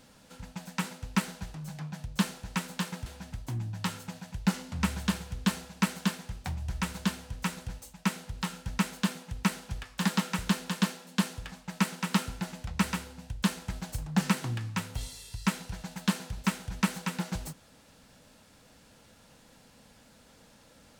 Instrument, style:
drum kit, latin